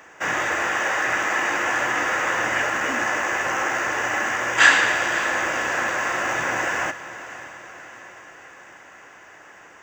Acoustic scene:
subway